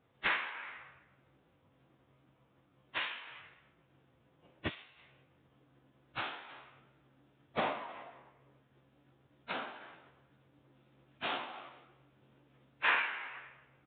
several different tonalities & intensities of claps in the foyer
kind of a small-hall-like reverb
Recorded at a coffee shop in Louisville, CO with an iPhone 5 (as a voice memo), edited in Audacity